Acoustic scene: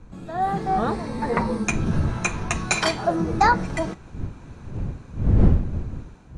restaurant